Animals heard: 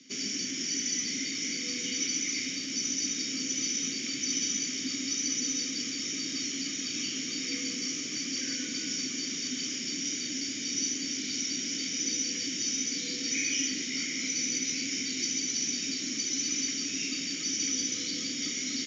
Black-faced Antthrush, Goeldi's Antbird, Gray-fronted Dove, Great Antshrike, Hauxwell's Thrush, Plumbeous Antbird, Yellow-rumped Cacique